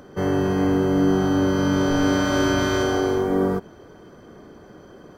aeolian guitar played with hair drier